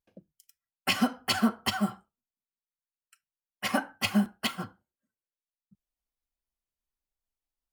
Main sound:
cough